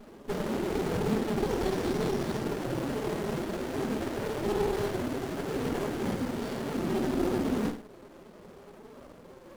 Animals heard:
Dusky Flycatcher, MacGillivray's Warbler, Mountain Chickadee